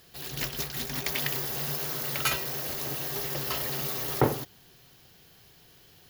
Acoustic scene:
kitchen